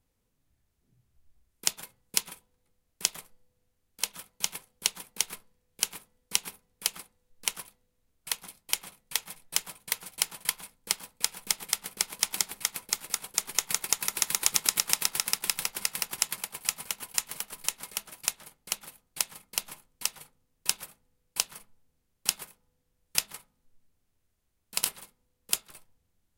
A old typewriter with all sounds you need
typewriter, old, machine